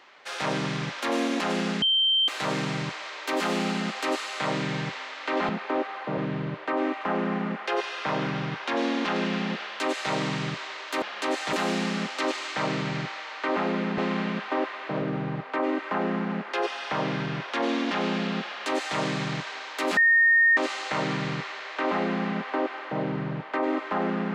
Some basic synth with filter and effect
Acid, Psychedelic, Experimental, Mental, TB-03